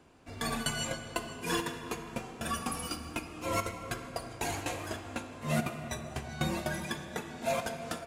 Crazy Orchestra FX (120 BPM)
Crazy Orchestra. This is it. 120 BPM
Cinematic, Effect, Film, FX, Movie, Orchestra, Rhythm, Sound, Soundeffect